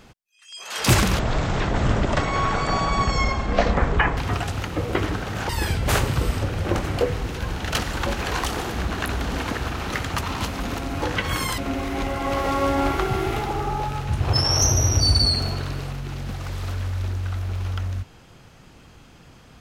Boat Violently Beaching onto Shore - WITH reverb
Sound of a boat that's sailing at fast speeds crashing into a sandy shore. It drags along for a moment before screeching to a halt. With added reverb.
Taken from my Viking audio drama: Where the Thunder Strikes
Check that story out here:
Never stop pluggin', am I right? haha.
It's made from four individual samples taken from this site. All the credits for this sound compilation are bellow. Also tried to include notes on what I changed for those curious.
1.) SoundFlakes
-This is the initial impact. The loudest sound. Not much was altered with this sound, side chain compression ducks the rest of the sound to make room for this one.
2.) supermatt1896
Titanic Collision
-This is the most prominent sound. I snipped it somewhere in the mid section, shortening it. Also removed all frequencies bellow 100hz and over 17khz. (Please not this sample is composed of other samples, the credit of which is on supermatt1896's page)
3.) Sophia_C
-This is the sound of wood falling down all around.
Hollywood, Viking, action, beach, beaching, beat, boat, booming, cinematic, collision, crash, drag, dramatic, effect, epic, fantasy, film, heroic, hull, impact, mastered, movie, pirate, rhythm, rhythmic, sound-effect, suspense, tense, thrill